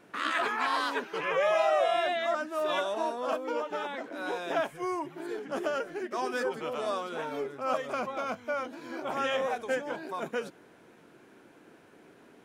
WALLA loud group cries of approval and joy
Group cries of approval and happiness. (unused material from a studio French dubbing session)